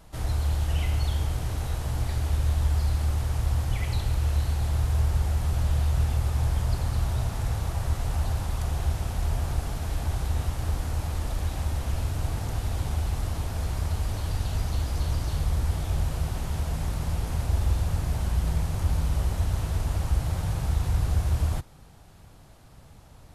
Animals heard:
Gray Catbird